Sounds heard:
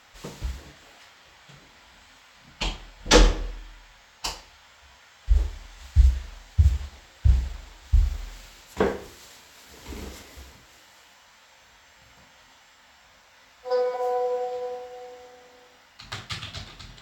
door open close, footsteps, keyboard typing, light switch, phone ringing